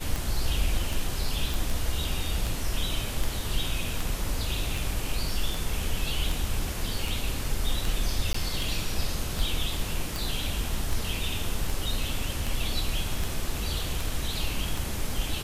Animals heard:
Indigo Bunting, Red-eyed Vireo